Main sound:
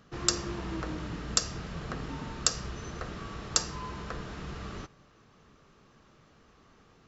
valve